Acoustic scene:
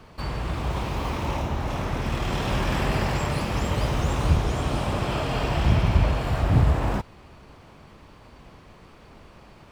street